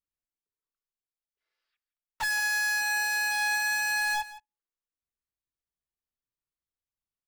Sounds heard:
trumpet, brass instrument, musical instrument, music